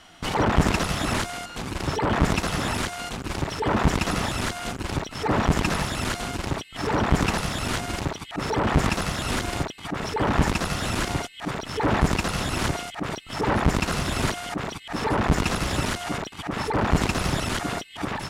rhythmic bright burble n glitch
Casio CA110 circuit bent and fed into mic input on Mac. Trimmed with Audacity. No effects.